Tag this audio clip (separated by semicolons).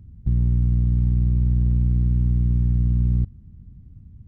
Free; Noise; Fan